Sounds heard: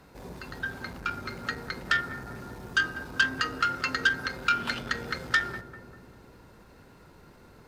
keyboard typing, phone ringing